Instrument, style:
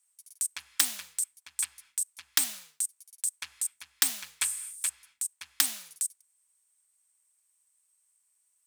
drum kit, hiphop